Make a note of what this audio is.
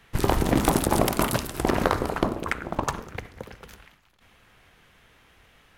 Bricks/Stones/Rocks/Gravel Falling
Rocks, bricks, stones falling, rolling.
Simple mix with minimal cleanup of:
rocks__adamgryu__336023
rockfall2a__alancat__389303
falling-rock__spookymodem__202098
Variations:
break, breaking, brick, bricks, crush, crushing, dirt, dirty, drop, dropping, fall, falling, gravel, noise, noisy, rock, rocks, scatter, scattering, stone, stones